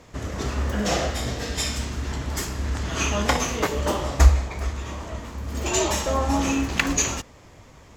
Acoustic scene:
crowded indoor